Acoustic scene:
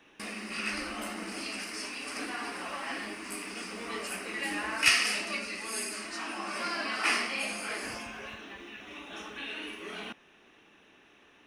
crowded indoor